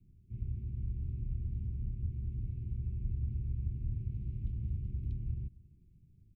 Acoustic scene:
car